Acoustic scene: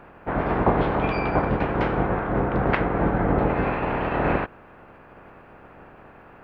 elevator